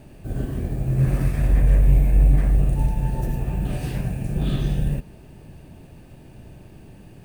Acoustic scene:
elevator